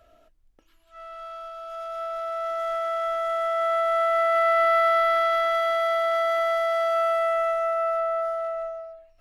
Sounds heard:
wind instrument and woodwind instrument, musical instrument, music